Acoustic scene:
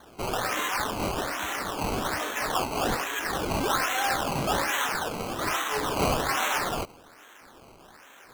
restaurant